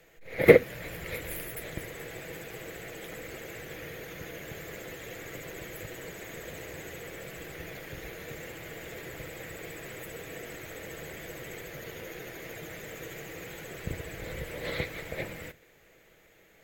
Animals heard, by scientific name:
Allonemobius allardi